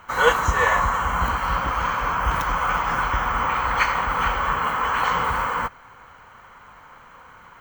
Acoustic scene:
park